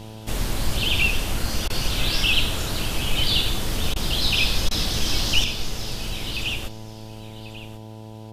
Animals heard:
Ovenbird, Red-eyed Vireo